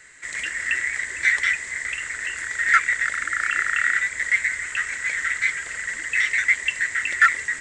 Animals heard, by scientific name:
Boana bischoffi, Leptodactylus latrans